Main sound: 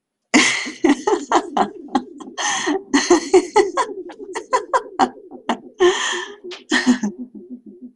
laughter